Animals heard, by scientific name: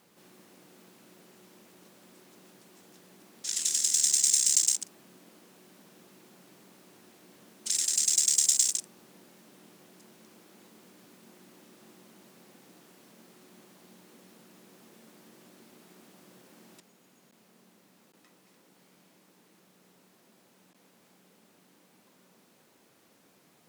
Chorthippus eisentrauti